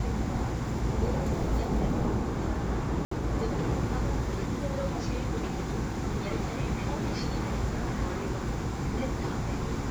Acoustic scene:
subway